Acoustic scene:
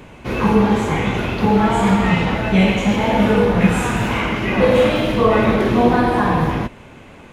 subway station